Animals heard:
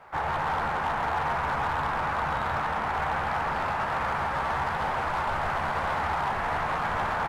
Gray Catbird